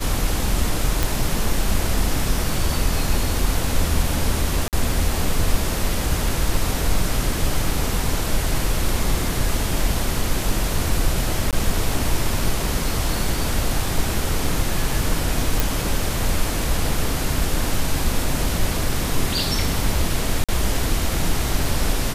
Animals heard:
Acadian Flycatcher, Black-throated Green Warbler